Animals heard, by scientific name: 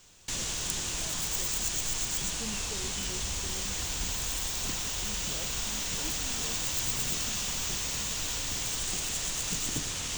Pseudochorthippus parallelus